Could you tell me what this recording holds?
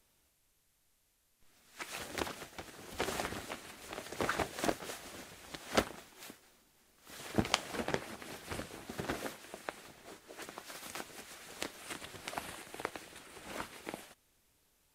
Foley Fight Moves Struggling
Foley, Fight Moves, Nylon Shorts, Sequence.